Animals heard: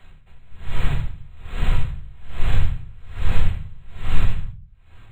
Fox Sparrow, Mountain Chickadee, Mountain Quail, Western Tanager